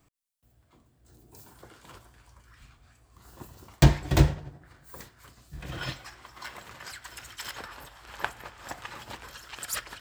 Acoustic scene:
kitchen